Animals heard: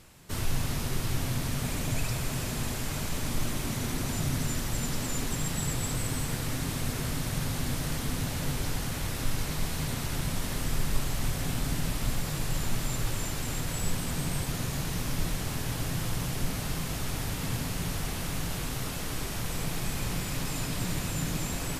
Golden-crowned Kinglet, Red-breasted Nuthatch